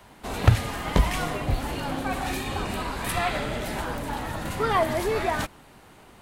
0358 People talking
People talking at the entrance of the National Folk Museum next to Gyeongbokgung Palace.
20120711
seoul, field-recording, voice, korea, footsteps, korean